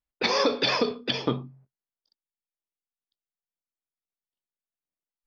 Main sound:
cough